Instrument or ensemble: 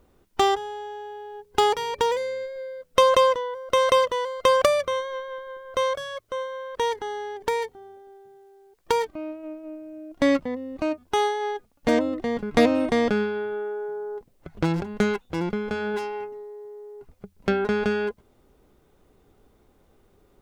acoustic guitar